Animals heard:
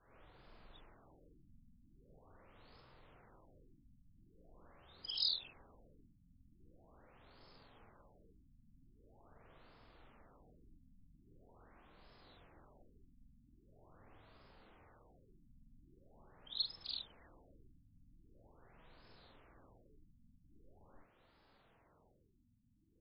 Fox Sparrow, Mountain Chickadee, Wilson's Warbler